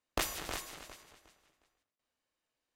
A percussive synth sound with delay.
This is part of a multisampled pack.